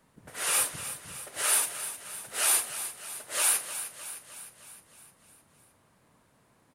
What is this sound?
A broom sweeps the floor
Broom, carpet, cleaner, cleaning, floor, household, sweep, sweeps